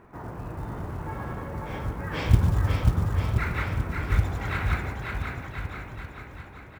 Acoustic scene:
park